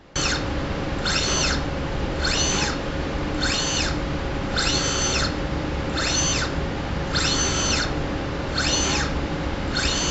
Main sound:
slide rail